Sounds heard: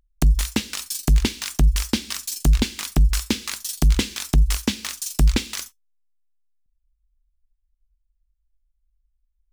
drum kit, percussion, musical instrument, music